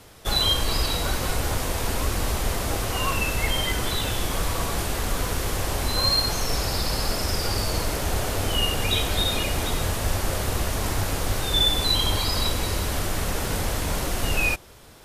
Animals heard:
Canada Goose, Hermit Thrush, Orange-crowned Warbler